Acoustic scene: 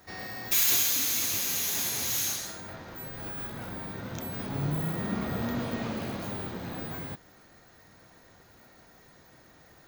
bus